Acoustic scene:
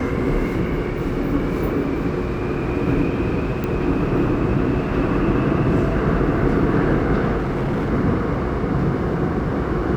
subway